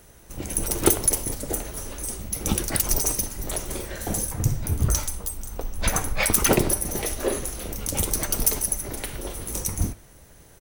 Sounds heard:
dog, domestic animals and pets, animal